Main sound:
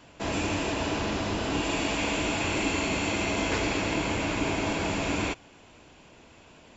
fan